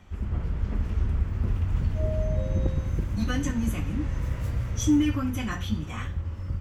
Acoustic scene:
bus